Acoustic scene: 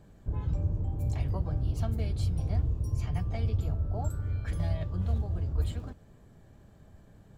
car